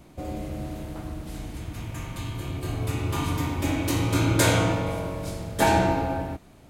handrails sounds
Tapping and drumming on handrails in a corridor at UPF Communication Campus in Barcelona.
campus-upf, corridor, drumming, handrails, metal, rhythm, tanger-upf, tapping, UPF-CS14